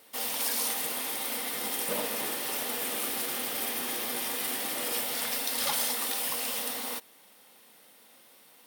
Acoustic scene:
restroom